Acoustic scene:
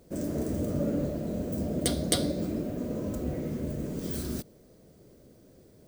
elevator